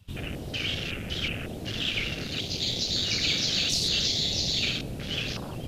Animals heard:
Ovenbird, Red-eyed Vireo